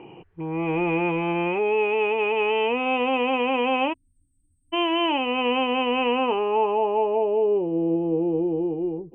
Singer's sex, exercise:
male, arpeggios